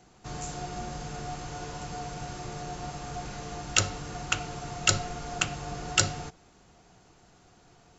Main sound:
valve